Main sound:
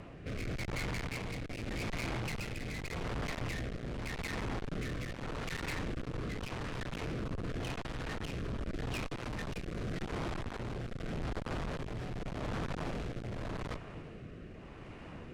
siren